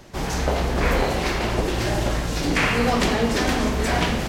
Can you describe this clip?
subway tunnel +train passby bassy NYC, USA
NYC, USA, bassy, passby, subway, train, tunnel